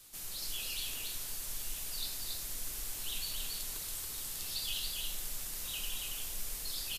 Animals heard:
Ovenbird, Red-eyed Vireo